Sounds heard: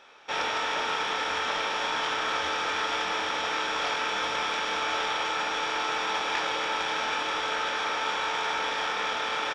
idling, engine